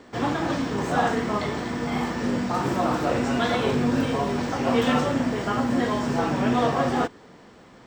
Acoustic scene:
cafe